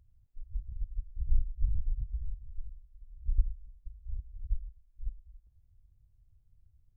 rumble caused by fumble on a zoom
deep, rumble